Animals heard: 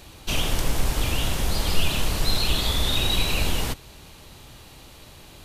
Eastern Wood pewee, Red-eyed Vireo